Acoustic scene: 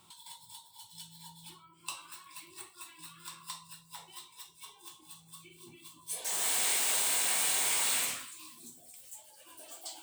restroom